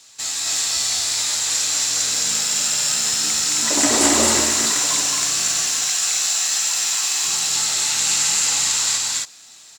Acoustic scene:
restroom